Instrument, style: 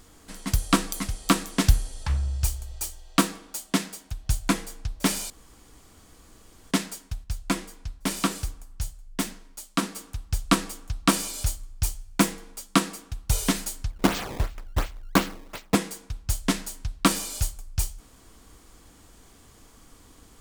drum kit, funk